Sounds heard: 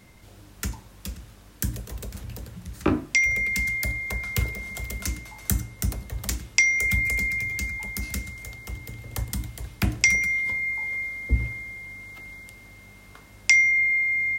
keyboard typing, phone ringing